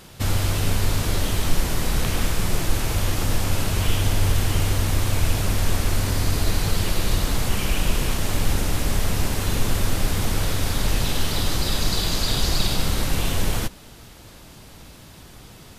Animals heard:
Ovenbird, Pine Warbler, Red-eyed Vireo